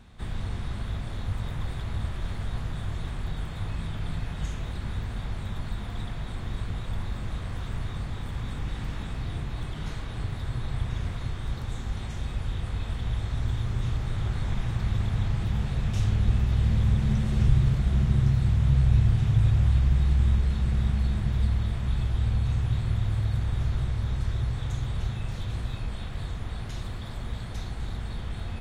A typical backyard in South City St. Louis.